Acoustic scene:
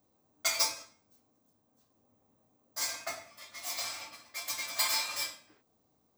kitchen